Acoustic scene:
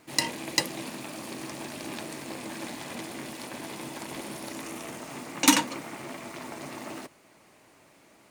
kitchen